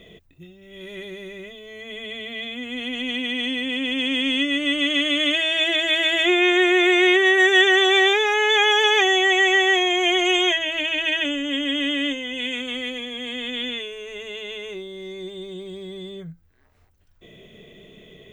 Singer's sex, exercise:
male, scales